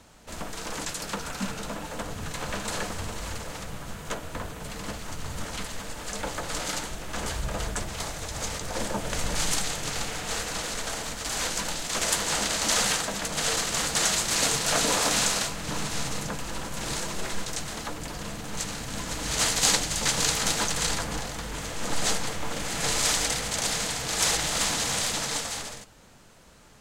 kroupy na okně
The Storm: Hail face on the window glass (recorded inside)
Card Recorder M-Audio + his original stereo electret microphones